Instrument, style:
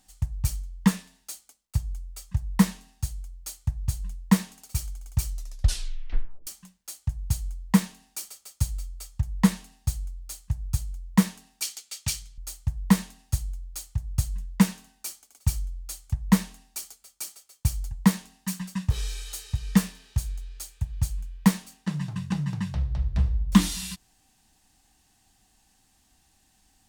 drum kit, hiphop